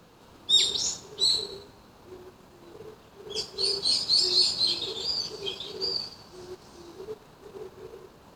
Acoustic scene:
park